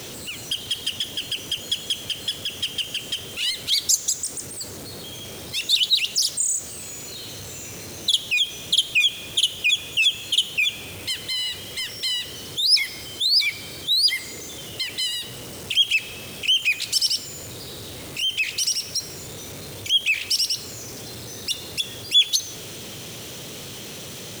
Song thrush on a spring evening, 17th of march 2007 in a forest north of Cologne, Germany. Choir of other birds and sound of wind in the still leaveless trees to be heard in the background. Vivanco EM35 with preamp into Marantz PMD 671.
drozd-zpevny, enekes-rigo, grive-musicienne, singdrossel, taltrast